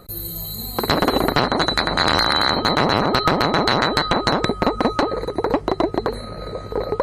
cukraus dangtelis stoja2
metal lid spinning on various surfaces, hit by other objects
spin, metal, lid